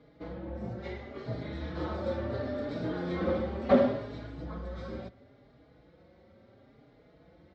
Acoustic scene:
cafe